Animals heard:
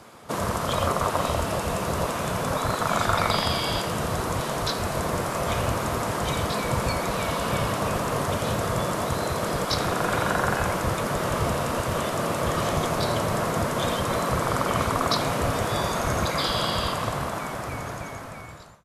Common Grackle, Red-winged Blackbird, Tufted Titmouse, unidentified bird